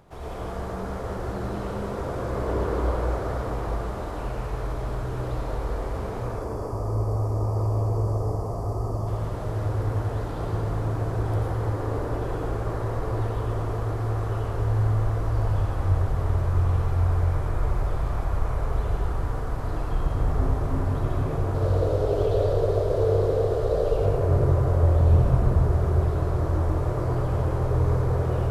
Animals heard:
Red-eyed Vireo